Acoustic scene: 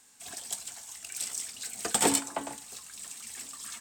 kitchen